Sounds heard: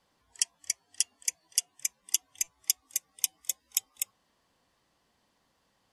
clock, mechanisms